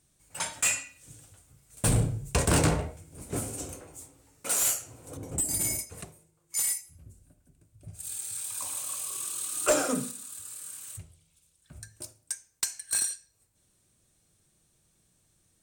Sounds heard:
cutlery dishes, door open close, running water, wardrobe drawer open close